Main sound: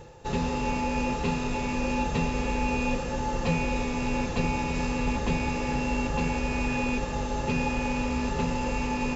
slide rail